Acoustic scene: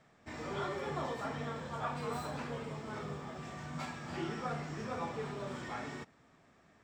cafe